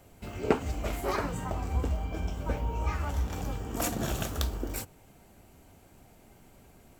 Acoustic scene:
park